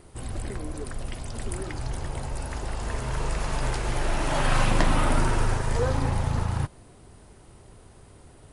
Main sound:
motorcycle